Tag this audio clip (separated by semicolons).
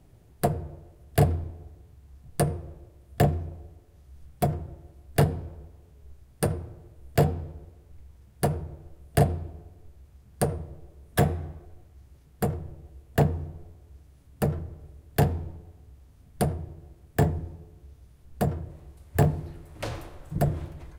clock; time